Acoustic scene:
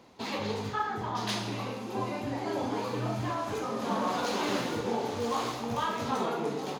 cafe